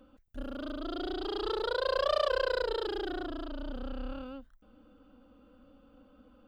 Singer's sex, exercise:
female, scales